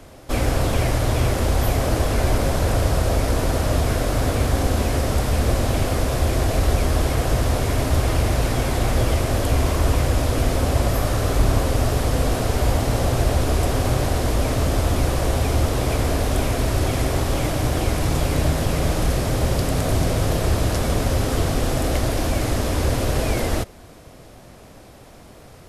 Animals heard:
Northern Cardinal